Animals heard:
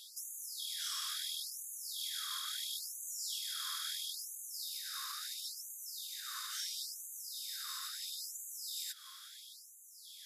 American Goldfinch, Gray Catbird